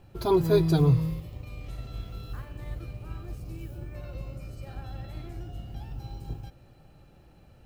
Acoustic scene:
car